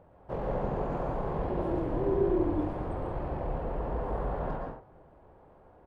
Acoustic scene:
street